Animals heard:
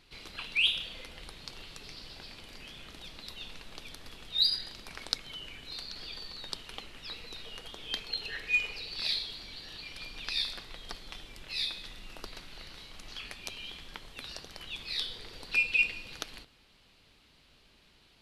Apapane, Hawaii Amakihi, Iiwi